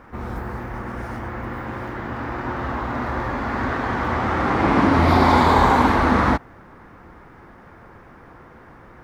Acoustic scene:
street